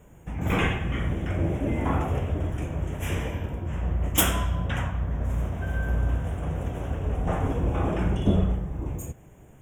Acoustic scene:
elevator